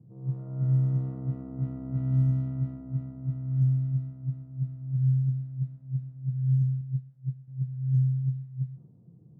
C2 This is a multisample of a wobbly sweeping patch i made with my SY35 a few years back. Interesting rhythmic textures are created when several notes are held together
lfo, pad, rhythmic, sweep, synth, texture, warm